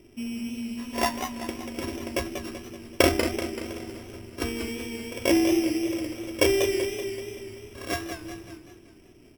kalimba
yvan salomone
african, metallic